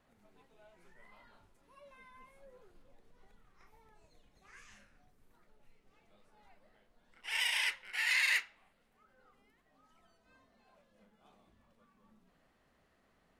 120406-000 Hyacinth Macaw zoo
Calls of the second biggest parrot of the world, Hyacinth_Macaw in the Cologne zoological garden. Zoom H4n